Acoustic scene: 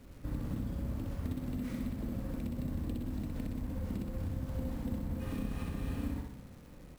bus